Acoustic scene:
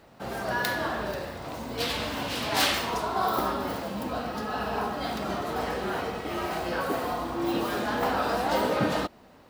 cafe